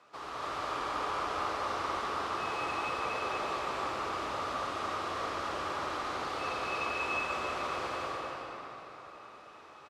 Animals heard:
Tufted Titmouse